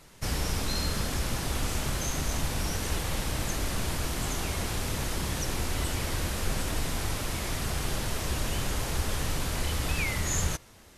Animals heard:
Long-tailed Manakin, Yellow-crowned Euphonia